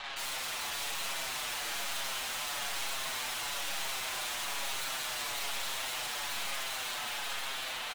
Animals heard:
Black-throated Green Warbler, Red Crossbill